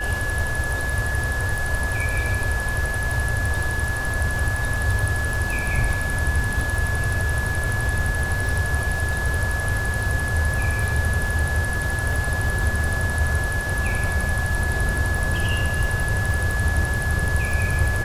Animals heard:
Baltimore Oriole